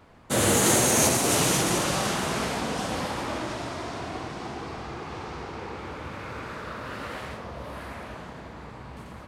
airplane passing over an avenue
airbus, airplane, flight